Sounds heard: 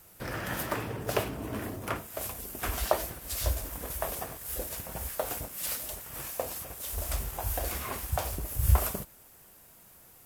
footsteps, window open close